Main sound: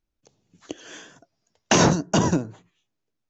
cough